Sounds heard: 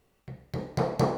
hammer, tools